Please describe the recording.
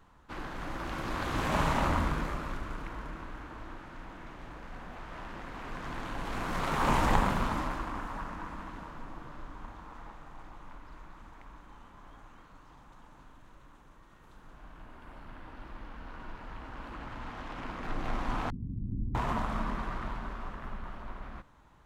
BG SaSc Car Passes Cobble Street Road Medium Speed Berlin
Car Passes Cobble Street Road Medium Speed Berlin
Berlin, Car, Cobble, Medium, Passes, Road, Speed, Street